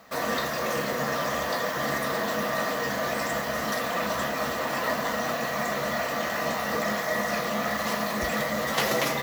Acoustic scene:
restroom